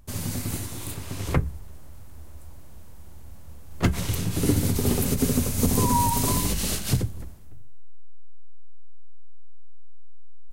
down and up window car